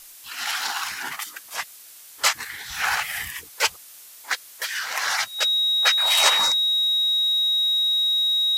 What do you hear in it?
189232 starvolt shuffling-2-rear (Live Volume)
concrete-scrapes, foot-scrapes, shoe-scuffs, shuffling